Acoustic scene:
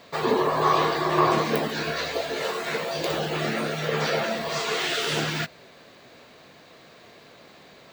elevator